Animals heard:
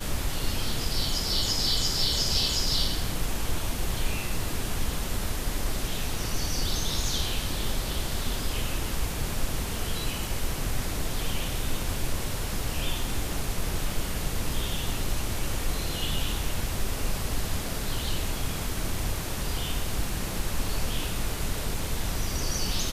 Chestnut-sided Warbler, Ovenbird, Red-eyed Vireo